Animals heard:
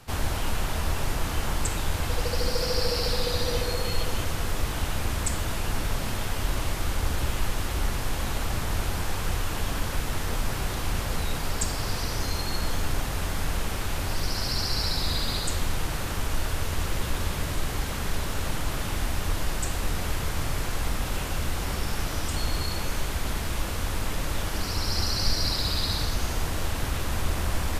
Black-throated Green Warbler, Eastern Chipmunk, Pileated Woodpecker, Pine Warbler